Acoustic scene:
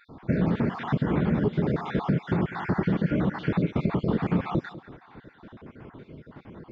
subway station